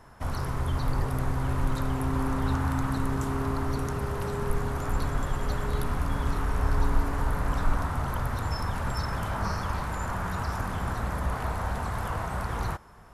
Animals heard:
Song Sparrow